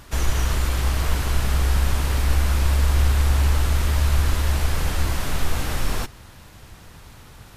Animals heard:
Black-throated Green Warbler, Winter Wren